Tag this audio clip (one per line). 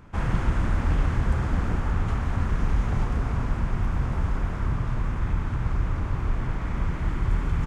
boston
field-recording
mbta
stereo
subway
t
train